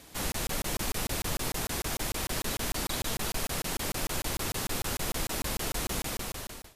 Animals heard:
Common Yellowthroat